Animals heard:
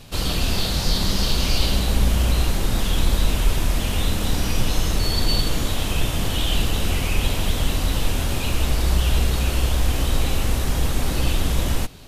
Black-throated Green Warbler, Ovenbird, Red-eyed Vireo, Scarlet Tanager